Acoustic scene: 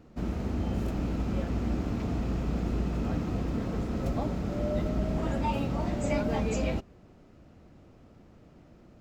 subway